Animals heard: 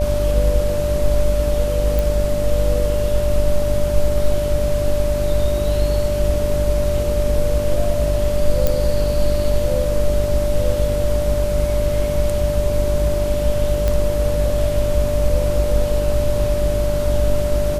Eastern Wood pewee, Mourning Dove, Pine Warbler